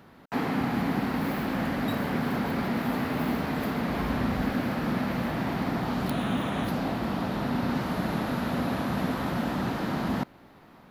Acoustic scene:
subway station